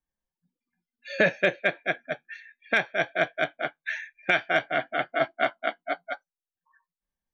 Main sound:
laughter